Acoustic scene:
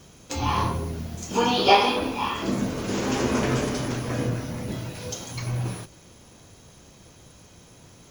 elevator